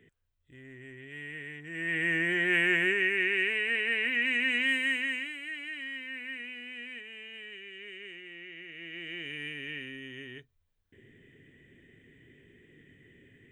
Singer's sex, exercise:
male, scales